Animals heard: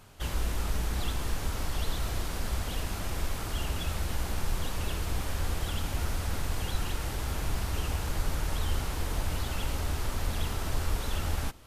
Red-eyed Vireo